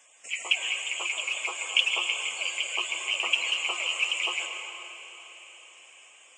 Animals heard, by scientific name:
Boana faber, Dendropsophus minutus, Leptodactylus latrans, Physalaemus cuvieri, Sphaenorhynchus surdus